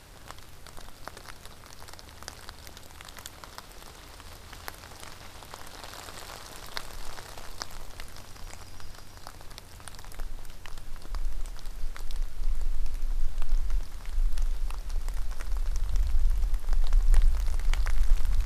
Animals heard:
Yellow-rumped Warbler